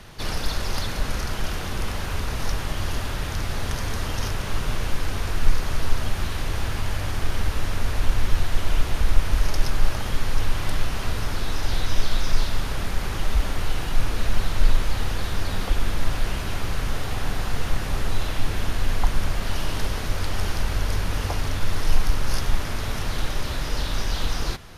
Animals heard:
Ovenbird